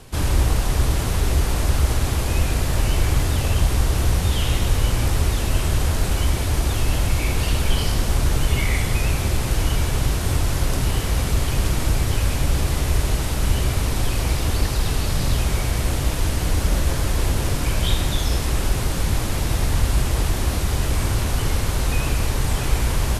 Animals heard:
Gray Catbird, unidentified bird